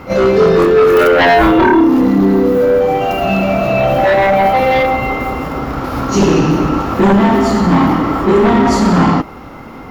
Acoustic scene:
subway station